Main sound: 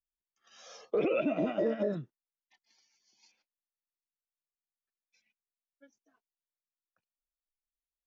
throat clearing